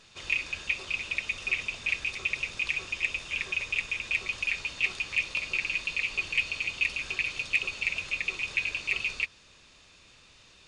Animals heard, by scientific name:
Boana faber, Elachistocleis bicolor, Sphaenorhynchus surdus